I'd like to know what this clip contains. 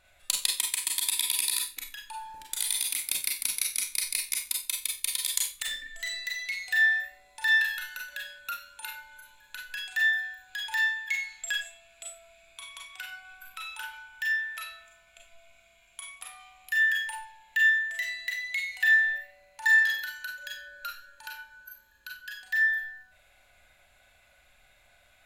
small MusicBox
Recorded Zoom H4n
antique, musicbox, tune, toy, mechanism